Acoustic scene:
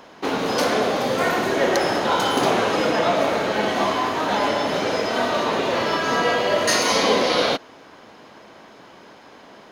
subway station